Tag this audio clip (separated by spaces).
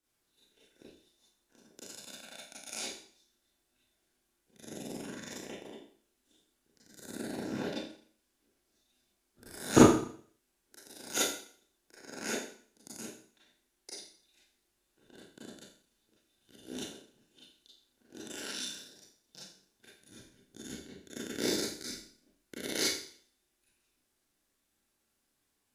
shaking screwbox